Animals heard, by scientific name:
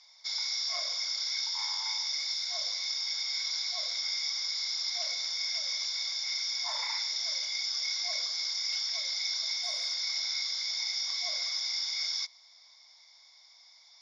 Boana albopunctata, Physalaemus cuvieri